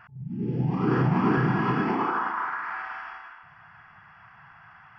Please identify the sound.
Industrial Wobble
Cut from dubstep song and heavily processed and equalised